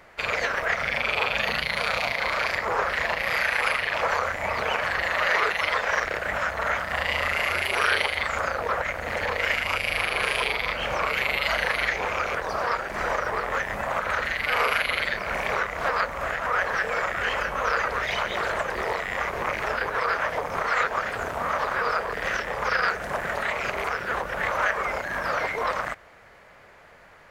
A small pond in the marshes, very lively with frogs singing their songs in spring. Recorded during sunset with Zoom H2n, no editing. You will also hear birds, waterbirds, and in the far background cars and even gunshots.
The money will help to maintain the website:
ambiance, amphibia, frog, frogs, lake, nature, spring